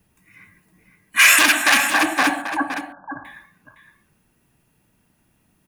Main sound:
laughter